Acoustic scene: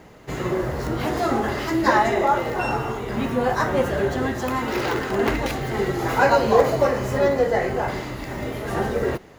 cafe